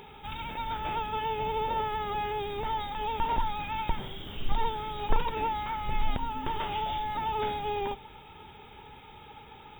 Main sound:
mosquito